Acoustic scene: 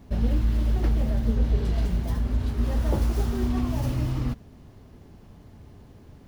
bus